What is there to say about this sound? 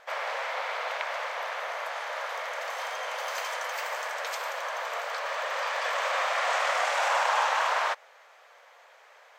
Recording from a road in Copenhagen. Cars and push bikes driving by.
cars-driveing, road, road-in-city, road-noise, traffic